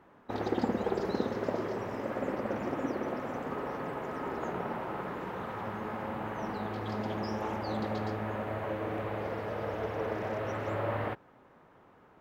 20160610 passing.copter.forest
Helicopter makes two passes, forest ambiance in background. Sennheiser MKH 60 + MKH 30 into Tascam DR-60D MkII recorder. Decoded to mid-side stereo with free Voxengo VST plugin